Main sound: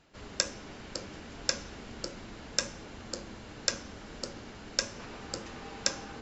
valve